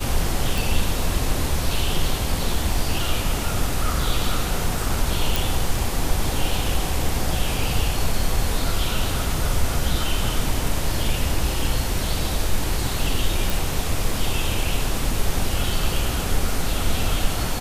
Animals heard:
American Crow, Black-throated Green Warbler, Red-eyed Vireo